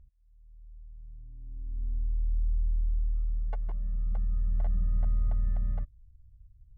Creative Sounddesigns and Soundscapes made of my own Samples.
Sounds were manipulated and combined in very different ways.
Enjoy :)
Ambient, Atmosphere, Counter, Creepy, Dark, Deep, Drone, Geiger, Geigercounter, Noise, Nuclear, Radioactive, Scary, Sci-Fi, Sound-Effect, Soundscape